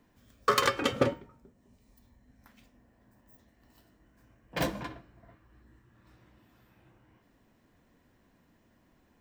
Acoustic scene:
kitchen